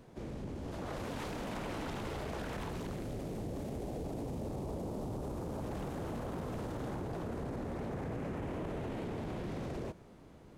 Nighttime in the ocean of Manhattan Beach. Center channel is pointed to the east (ocean behind, beach in front), microphone is inches off the water. Waves break in the Ls / Rs, then roll through to the LCR and the sea foam fizzes. You’ll hear the water breaking around my calves in the LCR.
Credit Title: Sound Effects Recordist
Microphone: DPA 5100
Recorder: Zaxcom DEVA V
Channel Configuration (Film): L, C, R, Ls, Rs, LFE